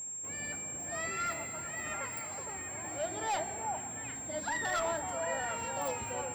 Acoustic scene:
residential area